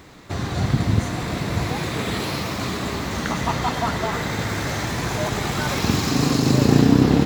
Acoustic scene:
street